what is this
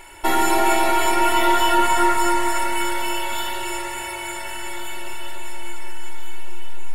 far 2 imeasurable
Follow the sound and you come at the beginning of the universe.
Made with Grain Science app, edited with WavePad.